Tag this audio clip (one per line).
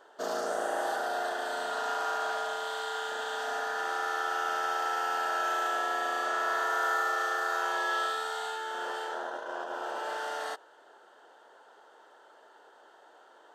breakup
distortion
electric
electricity
feedback
guitar
miniamp
overdrive